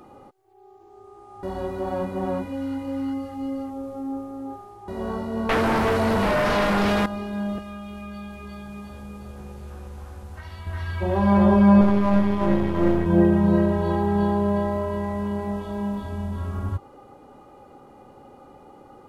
Ds.ItaloW.TrumpeterGirl.3
processed, sound, zoomh4